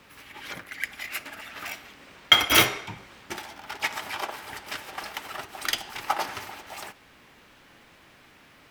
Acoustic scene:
kitchen